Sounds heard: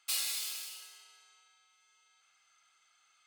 hi-hat, cymbal, percussion, musical instrument, music